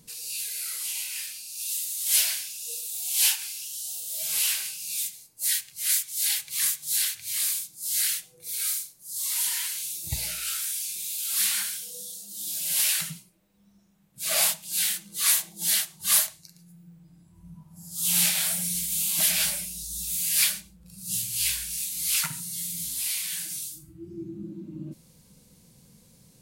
Sound of a cloth cleaning a table. Recorded with a Zoom H4N